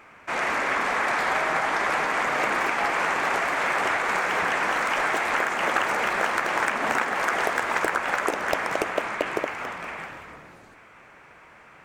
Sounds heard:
applause, human group actions